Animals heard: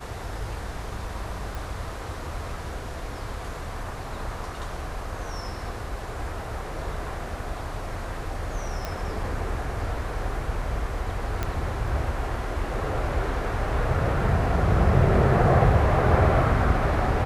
Red-winged Blackbird